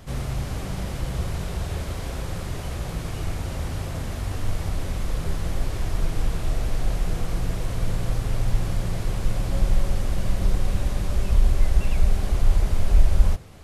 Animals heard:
Baltimore Oriole